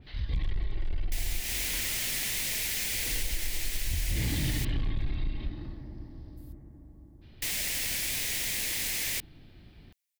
Kong Roar complete
A monster roar I was inspired to do after watching the new Kong movie.
Scary, Slow, Fantasy, Alien, Monster, Large, Snarl, Creature, Horror, Kong, Roar, Zombie, Scream, Growl, Animal